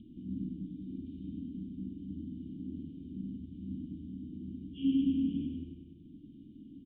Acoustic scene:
elevator